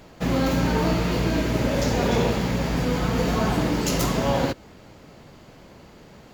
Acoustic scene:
cafe